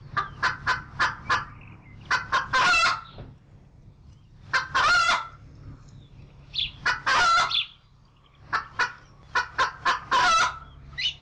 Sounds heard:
chicken and rooster, fowl, livestock and farm animals and working animals, animal